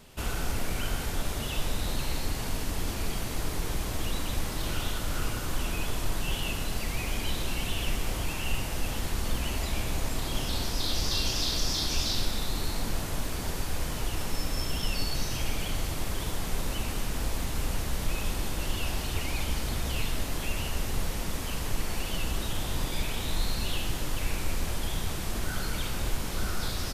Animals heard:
American Crow, Black-throated Blue Warbler, Black-throated Green Warbler, Ovenbird, Red-eyed Vireo, Rose-breasted Grosbeak, Scarlet Tanager